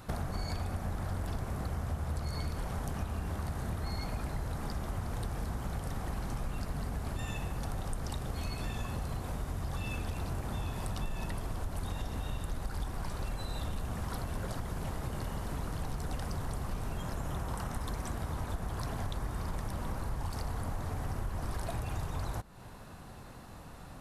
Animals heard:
Blue Jay